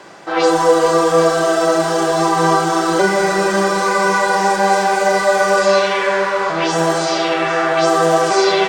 1.This sample is part of the "Padrones" sample pack. 2 minutes of pure ambient droning soundscape. Sweeping atmosphere, again very ambient.